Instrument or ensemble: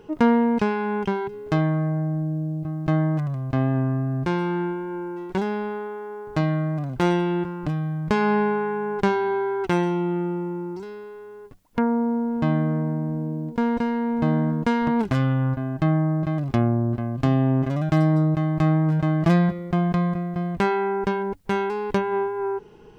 acoustic guitar